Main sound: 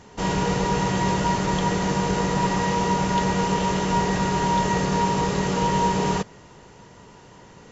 pump